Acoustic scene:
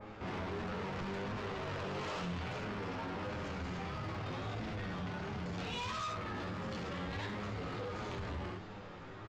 street